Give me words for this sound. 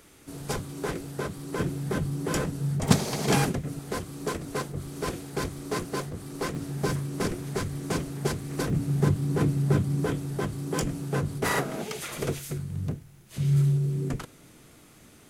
Jet Page Printing
Page printed with jet-ink printer
Please check up my commercial portfolio.
Your visits and listens will cheer me up!
Thank you.
jet, printer, page, ink, field-recording, jet-printer, printing-page, printing